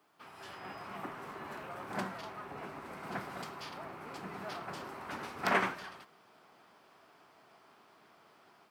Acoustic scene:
bus